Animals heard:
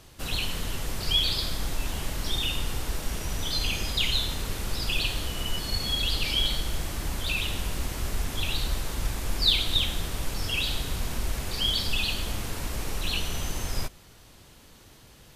Black-throated Green Warbler, Blue-headed Vireo, Hermit Thrush, Red-eyed Vireo